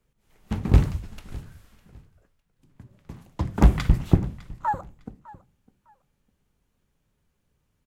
SFX - person falling on wooden floor
Two variations of a person tripping and falling on a wooden floor.
Recorded for a sound design class prac using a Zoom H6 recorder with XY capsule.
foot, falling, wooden-floor, trip, collapse, steps, ground, fall, squeak, OWI, body-fall, close-perspective